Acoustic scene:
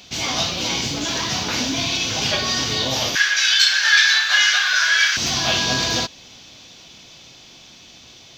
crowded indoor